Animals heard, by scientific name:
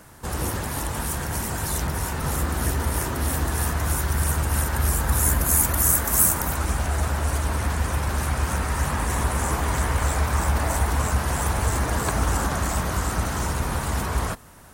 Chorthippus mollis